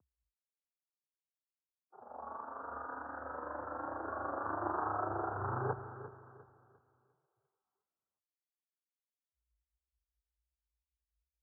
Noise Swell 1
noise, effect, fx